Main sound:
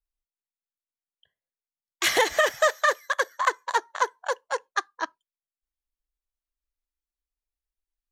laughter